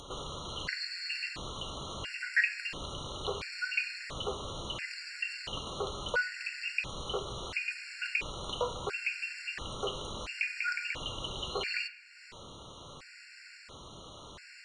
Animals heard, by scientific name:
Boana bischoffi, Boana faber, Elachistocleis bicolor, Sphaenorhynchus surdus